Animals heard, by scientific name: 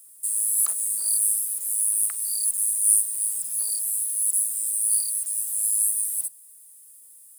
Neoconocephalus triops